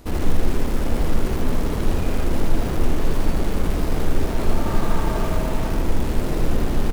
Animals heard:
Black-throated Green Warbler, Blue Jay